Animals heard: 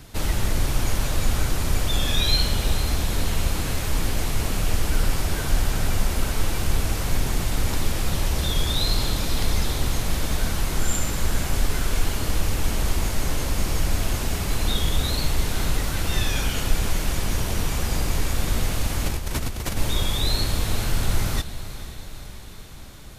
American Crow, Blue Jay, Brown Creeper, Eastern Wood pewee, Ovenbird, Unknown